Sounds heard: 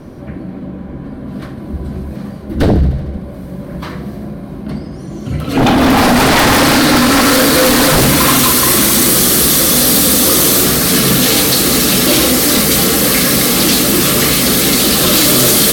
door open close, running water, toilet flushing